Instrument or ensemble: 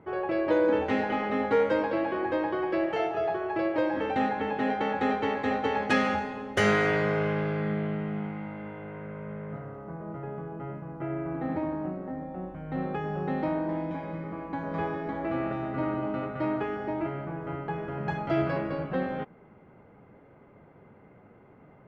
solo piano